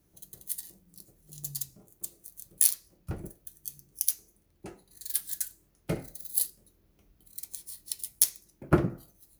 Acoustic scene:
kitchen